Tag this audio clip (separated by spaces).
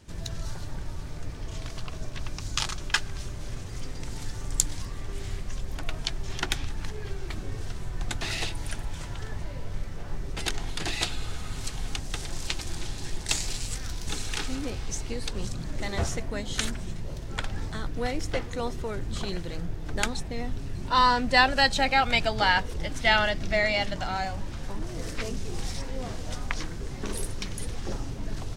ambience christmas mall shopping